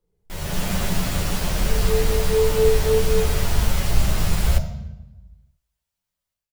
a recording of playing on a glass with a zoom recorder
crystal, glass, mystic, singing